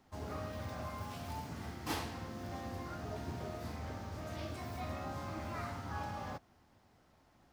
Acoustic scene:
cafe